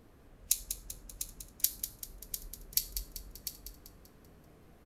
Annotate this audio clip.
stiletto - slow
Slow Up stiletto
compact, knife, pocket, stiletto